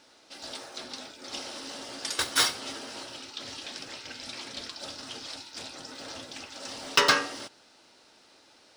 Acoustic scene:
kitchen